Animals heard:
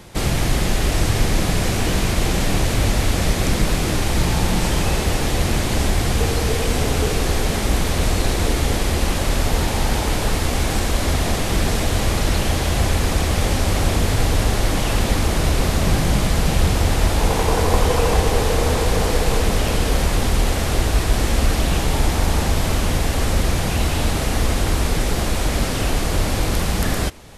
Red-eyed Vireo